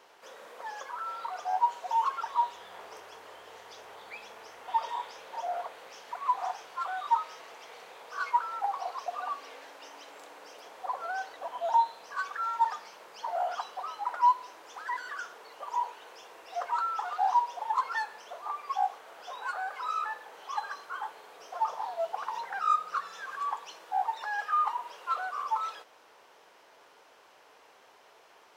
Australian Magpie - Gymnorhina Tibicen - Carroling
The sound of an Australian Magpie (Gymnorhina Tibicen) standing on my front lawn, this sound is known as 'carolling' with a few squawks thrown in at the end (the squawks are a more common magpie sound). In the background you can faintly hear the sound of some 'Noisy Miners' (birds) and Rainbow Lorikeets. This is a classic Australian suburban sound, and one that expatriated Australians miss when overseas for extended periods. I have filtered out low frequencies (unrelated to the bird) from traffic in the background. Recording distance ~ 5 meters. Recording chain: Rode NT4 (stereo mic) – Sound Devices Mix Pre (Pre amp) – Edirol R-09 digital recorder.
australian-magpie, avian, bird, carolling, carroling, gymnorhina-tibicen, magpie